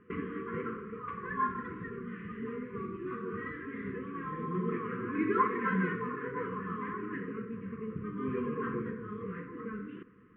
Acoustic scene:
crowded indoor